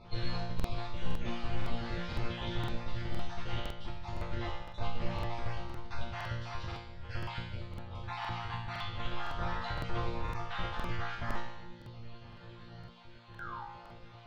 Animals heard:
Eastern Wood pewee, Northern Parula, Red-eyed Vireo